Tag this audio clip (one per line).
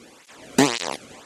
aliens
beat
car
computer
explosion
fart
flatulation
flatulence
frog
frogs
gas
laser
nascar
noise
poot
race
ship
snore
space
weird